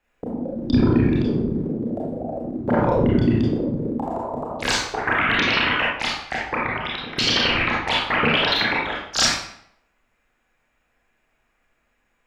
Warped Warblard
Someone left the space faucet on, thus anti-gravity droplets.